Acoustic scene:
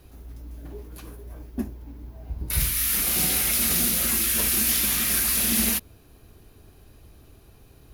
kitchen